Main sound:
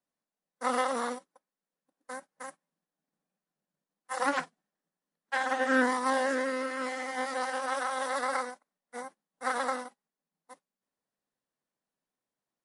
insect buzz